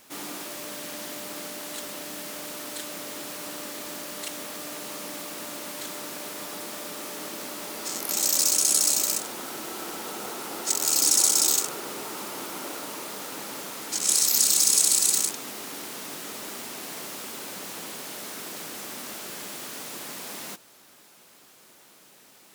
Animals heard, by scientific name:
Chorthippus eisentrauti